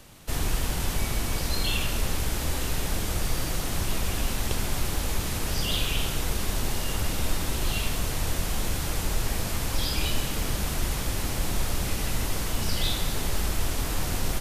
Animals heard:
Hermit Thrush, Red-eyed Vireo